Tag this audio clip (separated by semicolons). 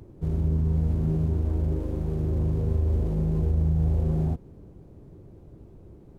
ambient; glitch; pad